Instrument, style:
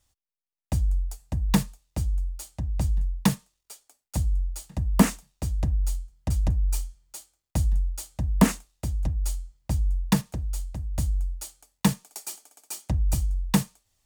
drum kit, hiphop